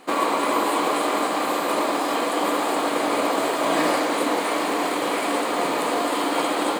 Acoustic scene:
subway